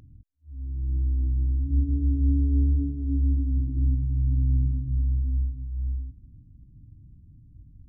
organic moan sound